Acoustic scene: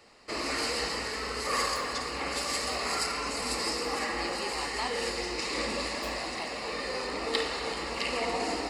subway station